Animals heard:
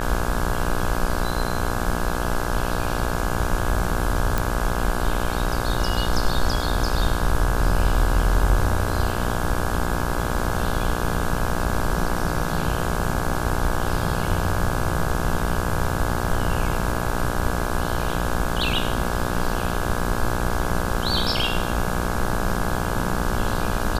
Black-throated Green Warbler, Hermit Thrush, Ovenbird, Red-eyed Vireo